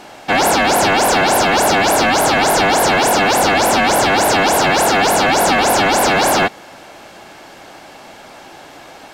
Experimental QM synthesis resulting sound.